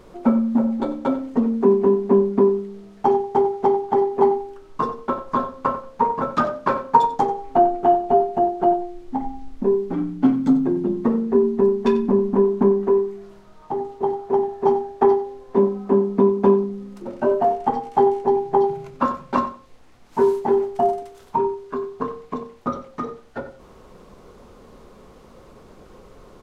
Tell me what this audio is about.
Javanese Angklung Music – Indonesia
Local Javanese musicians play folk music featuring angklung and voice. Recorded, in a village outside Borobudur, Java, Indonesia.
angklung, Asia, Bahasa, bamboo, Borobudur, Buddha, culture, field-recording, folk, folk-music, Hindu, Indonesia, Java, Javanese, local, music, percussion, singing, song, traditional, village, vocal, voice, xylophone, Yogjakarta